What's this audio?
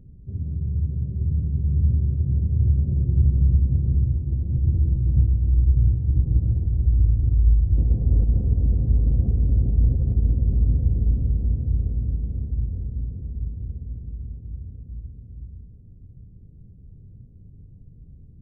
Deep reversed boom (with reverb)
This is a slow, low pitched, boom that has been reversed and reverb effect has been added to it. Perfect for a eerie atmosphere! Created using FL Studio 10, using their kick sound. This is my first sound. Enjoy.
weird, scary, eerie, awake, reverse, horror, deep, atmosphere